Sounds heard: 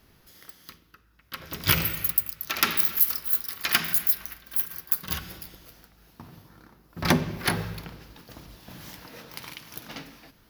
door open close, keychain